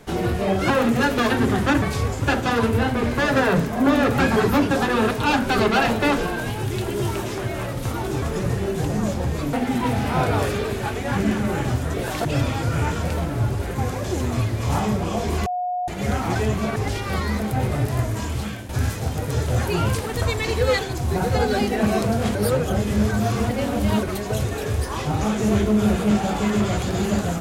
meiggs - 03 pleno paseo meiggs
commerce, paseo, meiggs, trade, santiago, chile, street, retail